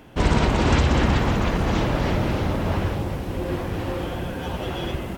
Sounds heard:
aircraft, vehicle